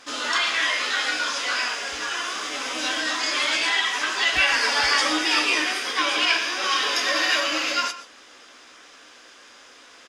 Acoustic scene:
restaurant